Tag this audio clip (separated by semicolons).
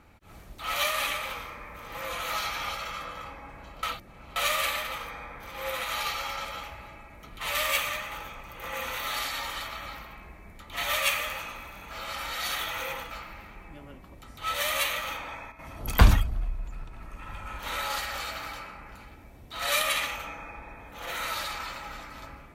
creak; creaking; creaky; door; door-creaking; hinge; rusty; squeak; squeaky